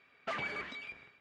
STAB 094 mastered 16 bit
Electronic percussion created with Metaphysical Function from Native Instruments within Cubase SX. Mastering done within Wavelab using Elemental Audio and TC plugins. A weird spacy short electronic effect for synthetic soundsculpturing. Mostly high frequencies.
electronic, percussion, stab